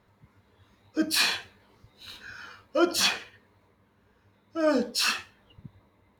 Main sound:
sneeze